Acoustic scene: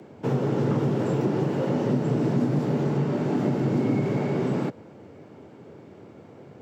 subway